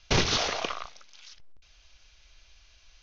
Created for a video game I'm developing with a bunch of friends. Perfect for a headshot in a shooter video game or when an enemy's head/body is reduced to a bloody pulp by a powerful attack. Works just as well when you combine with another sound(like an explosion, rifle shot, etc.) Could work well for a action film as well!
Made using a lot of sounds I collected from a lot of different sources. Produced with Ableton Live 9.
exploding-flesh, gore-splatter